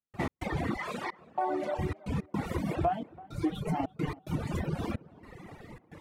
Recorded with Tascam DR-44WL on 19 Nov 2019 Berlin
Recorded from inside train U8